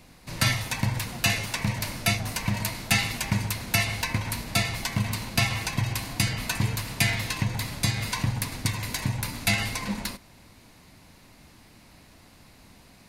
Street drummer recorded in Cologne
town, koln, soundscape, people, atmosphere, general-noise, field-recording, ambient, ambiance, noise, city, ambience, street, traffic, drummer, cologne